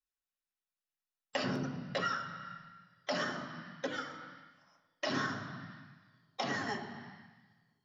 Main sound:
cough